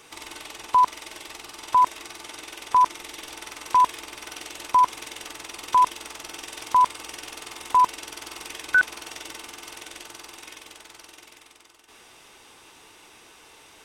Sound before old film.
Edited with Audacity.